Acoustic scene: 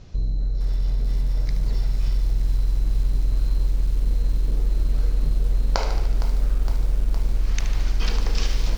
elevator